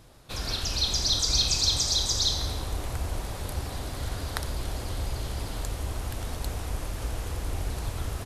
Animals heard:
Great Crested Flycatcher, Ovenbird